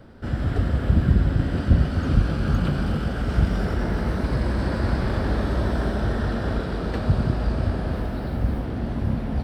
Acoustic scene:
residential area